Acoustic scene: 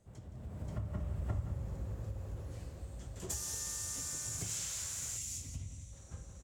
bus